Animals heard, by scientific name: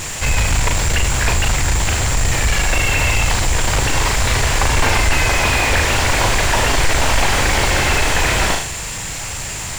Leptodactylus podicipinus, Physalaemus albonotatus